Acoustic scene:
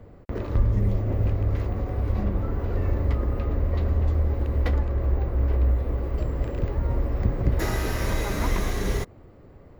bus